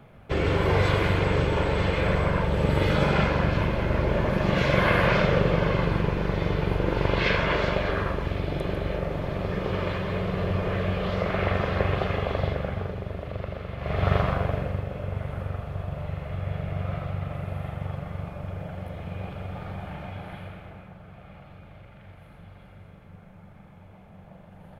22sqn search sea rescue helicopter
R.A.F Valley seaking rescue helicopter on late nigth exercise